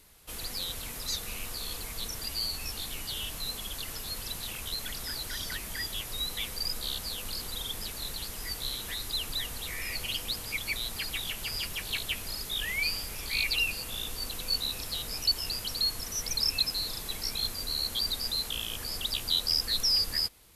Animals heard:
Chinese Hwamei, Eurasian Skylark, Hawaii Amakihi